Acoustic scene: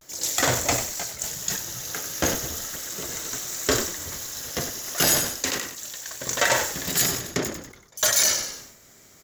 kitchen